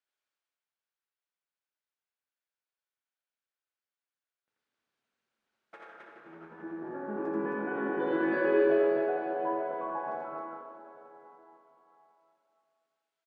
Debussy Arabesque no 1 clip 5
A short clip of a student practicing a section of Debussy's Arabesque no 1 on a Roland Digital Piano. You also hear the sound of a creaking piano bench.
classical, piano, practicing